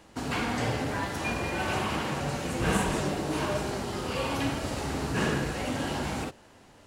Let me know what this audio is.
Gym / Fitness Facility Ambience
Cardio machines and free weights in use, lots of metal on metal clunking med walla fm conversations